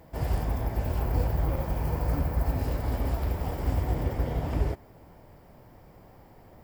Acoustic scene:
park